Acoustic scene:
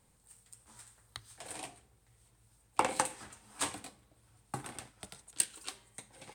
kitchen